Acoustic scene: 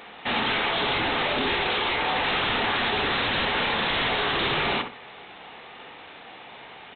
restroom